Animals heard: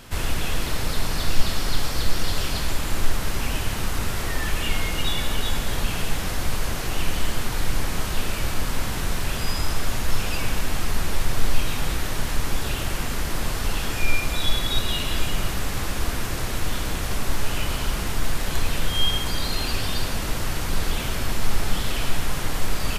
Hermit Thrush, Ovenbird, Red-eyed Vireo